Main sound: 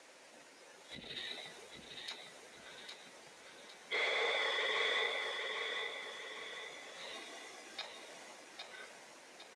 sigh